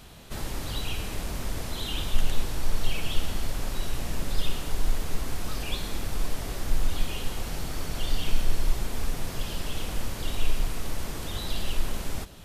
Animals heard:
Dark-eyed Junco, Red-eyed Vireo